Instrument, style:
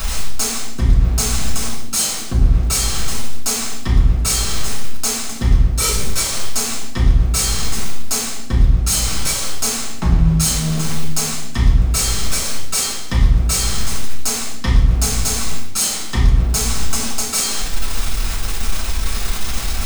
drum kit, reggae